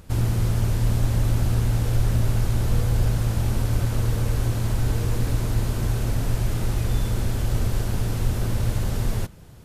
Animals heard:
Hermit Thrush